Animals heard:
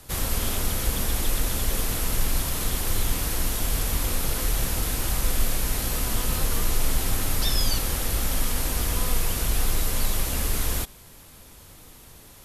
Hawaiian Hawk, Warbling White-eye